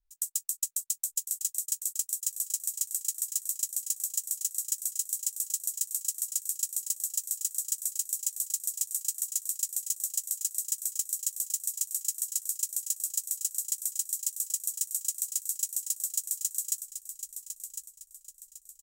Trap Hihat
Hihat, 110 BPM
Dope, HIHAT